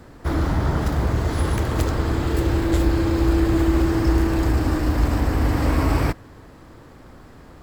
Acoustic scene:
street